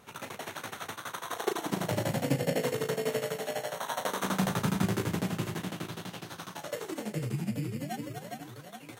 apoteg loop04
ancient bits of sound I had rendered a long time ago for a friend's music project I secretly collaborated on ;)
These are old programmed synthesizers with heavy effects, each one slightly different. And they're perfectly loopable if you want!
Apoteg, ambient, creepy, dark, experimental, glitch, lo-fi, lofi, loop, scary, synth, weird